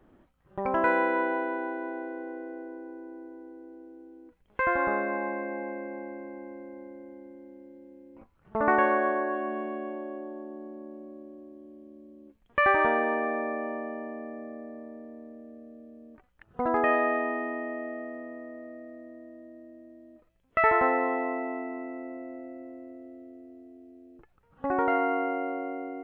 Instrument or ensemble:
electric guitar